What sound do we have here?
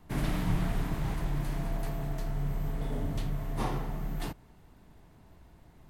recorded in elevator going down
door, elevator, engine, lift